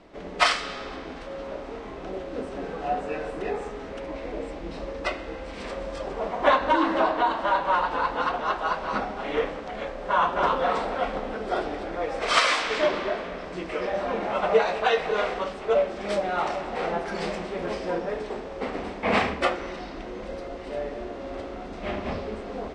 08.05.2013: about 15.00. An old tenement courtyard on Gorna Wilda st in Poznan. Sounds produced by workers.
marantz pmd661 + shure vp88
tenement, poznan, poland, echo, courtyard